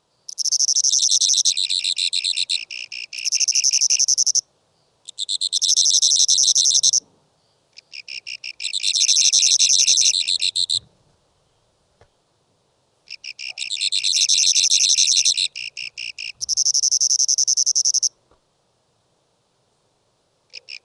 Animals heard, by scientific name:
Svercus palmetorum